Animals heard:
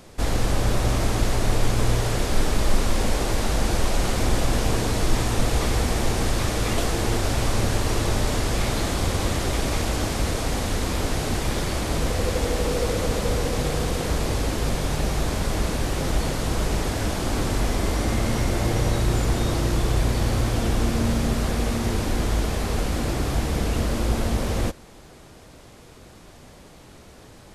Song Sparrow